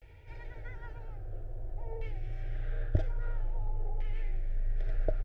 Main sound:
mosquito